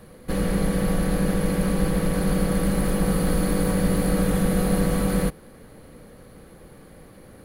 The noise an ice-maker makes from the inside.
Recorded with a Zoom H1 Handy Recorder.